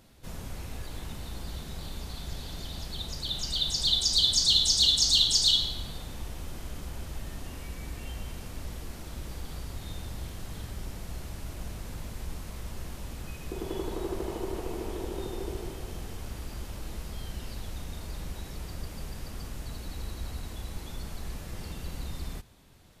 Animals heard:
Black-capped Chickadee, Hermit Thrush, Ovenbird, Pileated Woodpecker, Winter Wren